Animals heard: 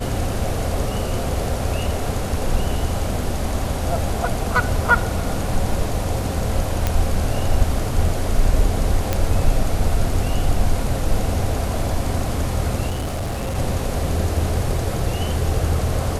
Canada Goose